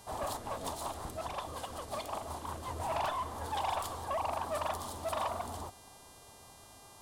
This is a group of male turkeys fighting. There are a variety of different sounds produced by the birds. I could not get the wind noise out of the recording. This was recorded using the built-in stereo mics on a Zoom H4n Pro Handy Recorder.